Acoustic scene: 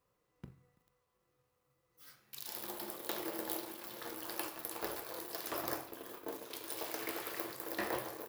restroom